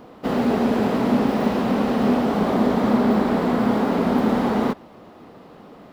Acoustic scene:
subway station